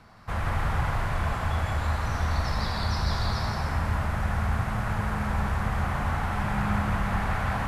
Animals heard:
Common Yellowthroat, Song Sparrow